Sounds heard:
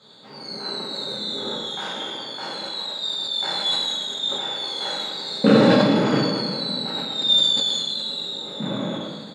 fireworks, explosion